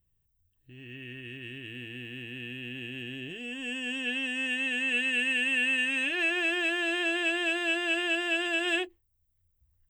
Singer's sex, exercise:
male, long tones